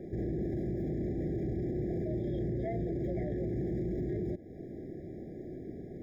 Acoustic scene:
subway